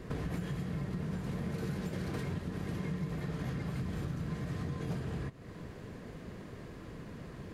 blue tram 1
Riding "blue tramway" old tram in Barcelona, Spain. Recorded with Zoom H4.
You can find also part II-blue_tram_2, made at the same day.
city, field-recording, traffic, tram